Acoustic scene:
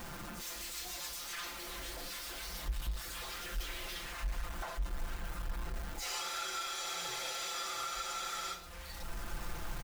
restroom